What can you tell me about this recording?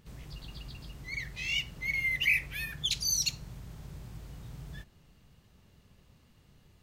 A subtle garden atmosphere. Drone ambiance. Birds singing at various distance, an occasional flee passes by, a distant ship, Wind. Recorded at Røsnæs, Denmark in May 2008 with Zoom H2 build-in microphones.